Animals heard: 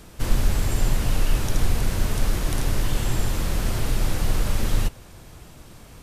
Hermit Thrush, Red-eyed Vireo